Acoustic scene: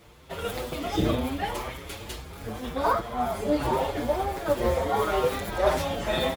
crowded indoor